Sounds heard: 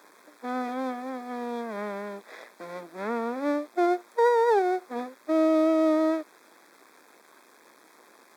singing, human voice